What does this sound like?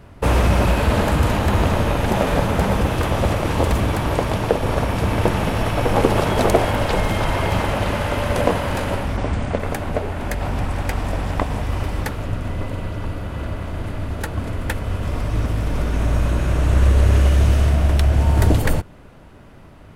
03.08.2011: fourth day of the research project about truck drivers culture. On the way to weight truck loaded with blackcurrant. From the field to some agro-company.